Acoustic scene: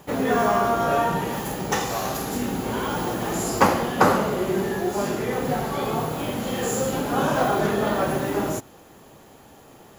cafe